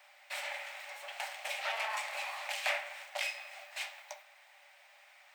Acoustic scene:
elevator